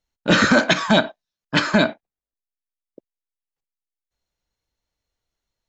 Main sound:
cough